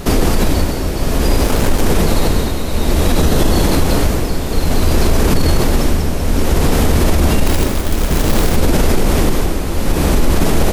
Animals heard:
Hermit Thrush, Winter Wren